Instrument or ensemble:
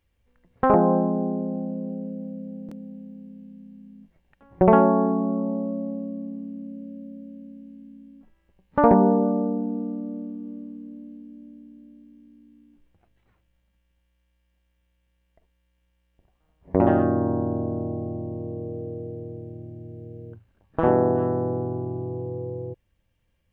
electric guitar